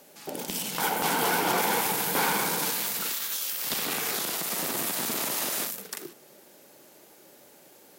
Glad wrap sound recordings